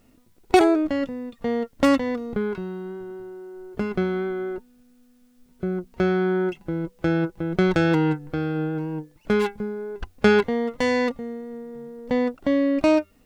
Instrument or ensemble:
acoustic guitar